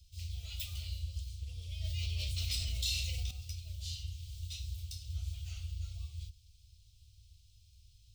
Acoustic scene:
restaurant